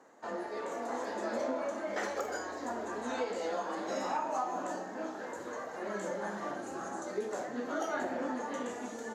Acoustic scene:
restaurant